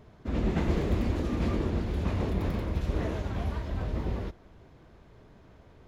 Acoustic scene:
subway